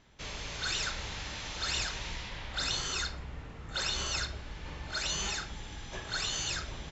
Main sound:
slide rail